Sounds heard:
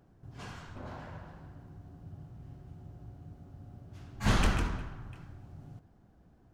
slam, door, domestic sounds and home sounds